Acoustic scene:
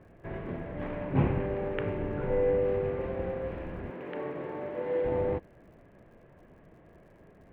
elevator